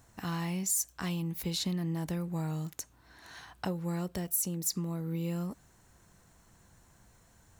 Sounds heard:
female speech and woman speaking, speech, human voice